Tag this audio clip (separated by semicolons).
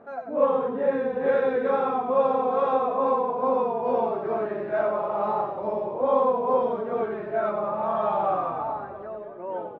indian; amazon; music; brazil; chant; voice; indio; tribal; tribe; field-recording; native-indian; warrior; ritual; brasil; male-voices; caiapo; tribo; rainforest; kayapo